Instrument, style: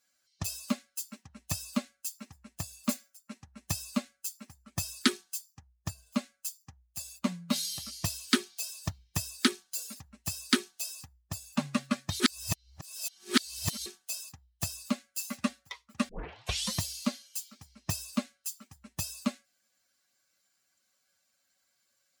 drum kit, jazz